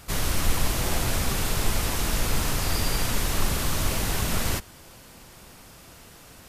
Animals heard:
Black-throated Green Warbler